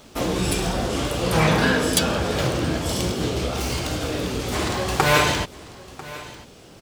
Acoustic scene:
restaurant